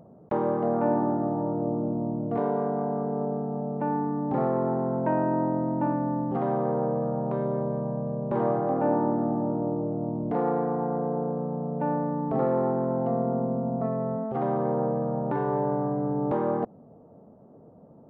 morning- epiano riff 1
Chords are D#maj7, Gm, F, Cm7. 120 bpm.
Progression, Chords, Soft, Chill, E-Piano, Piano, Preset, Lo-Fi, Full, Advanced, Bells